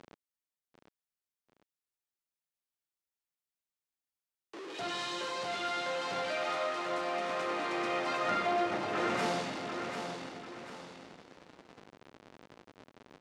common Sfx
dun, soundfx